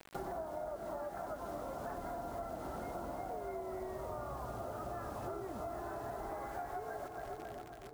Crowd celebrates 1
A recording I made shortly after Italy beat England in the Euro-Finals 2021. People shouting and screaming, general commotion.
car, crowd, demonstration, shouting, soccer